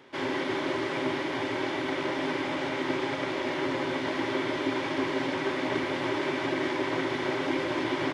My kettle boiling as I make my morning tea. Somehow I find the sound of the kettle soothing. Recorded with CanonLegria camcorder.
boil, boiling, CanonLegria, kettle, kitchen, water